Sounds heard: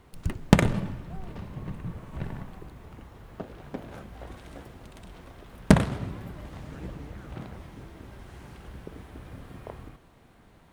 fireworks, explosion